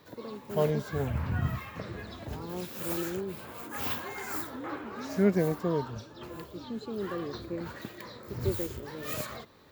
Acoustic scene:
residential area